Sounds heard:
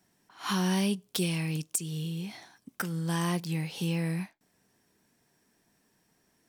female speech and woman speaking, speech, human voice